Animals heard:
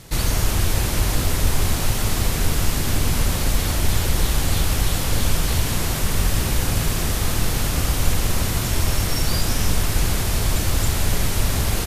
Black-throated Green Warbler, Ovenbird